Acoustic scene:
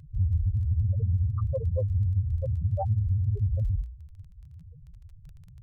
car